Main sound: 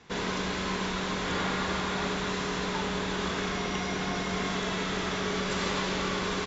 pump